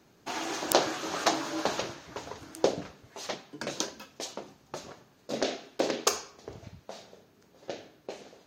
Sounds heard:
footsteps, light switch, toilet flushing